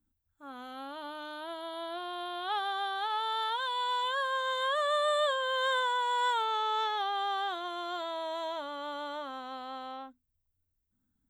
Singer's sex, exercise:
female, scales